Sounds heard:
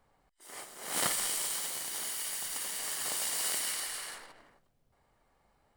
hiss